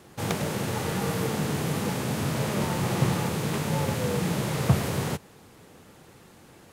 Czech Bohemia Deer Distant
Deer calling and rutting in Czech Republic Bohemia area
Distant
creepy, animal, nature, countryside, deer, gutteral, field-recording